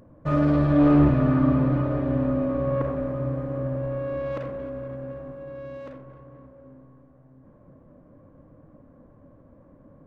Unknown Origin
Ambient, Atmosphere, Spacey